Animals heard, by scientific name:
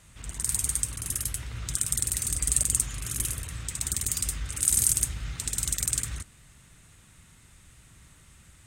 Platypedia minor